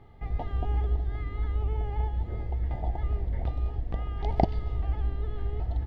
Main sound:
mosquito